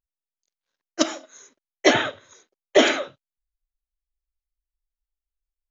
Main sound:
cough